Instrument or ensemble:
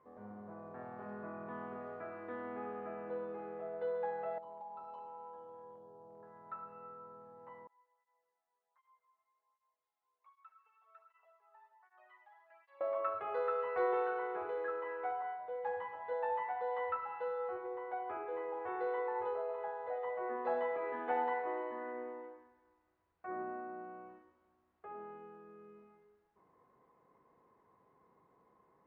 solo piano